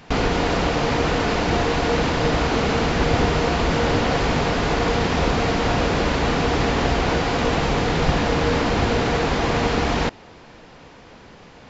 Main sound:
fan